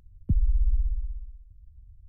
ms-kick 4
Percussion elements created with the Korg MS-2000 analog modeling synthesizer for the album "Low tech Sky high" by esthing on Friskee Media
kick, analog, modeling, percussion, synthesizer, raw